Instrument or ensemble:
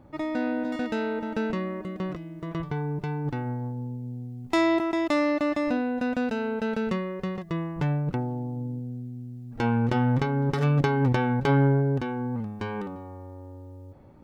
acoustic guitar